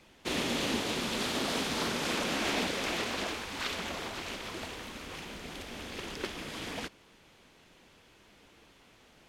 Voimakkaat meren aallot loiskivat kallioilla Suomenlinnassa.
Paikka/Place: Suomi / Finland / Helsinki, Suomenlinna
Aika/Date: 10.09.1971